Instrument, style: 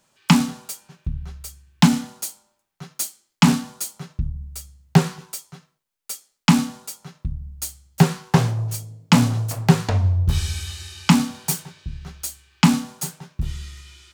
drum kit, country